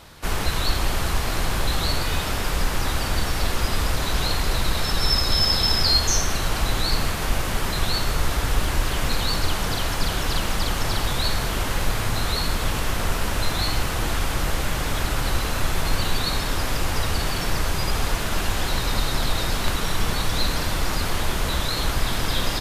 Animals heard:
Black-throated Green Warbler, Ovenbird, Winter Wren, Yellow-bellied Flycatcher